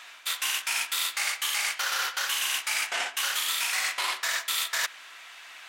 robot rhythm
robot sound machine recorded and processed with vst and keyboard
artificial, electromechanics, electronics, fantasy, industrial, machine, machinery, mechanical, robot, robotics, science-fiction, sci-fi